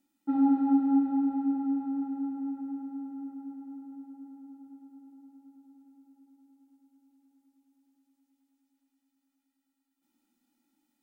conch scary 01
alpenhorn, clarion, conch, conch-shell, horn, mountain, pyrenees, swiss